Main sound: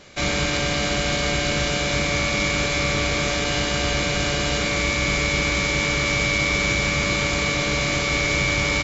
pump